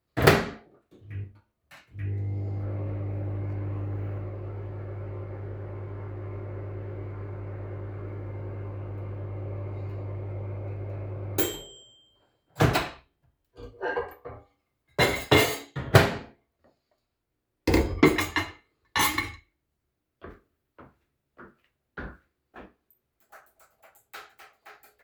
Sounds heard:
cutlery dishes, footsteps, keyboard typing, microwave